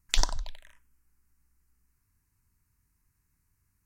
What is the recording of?
Shaking a spray paint can once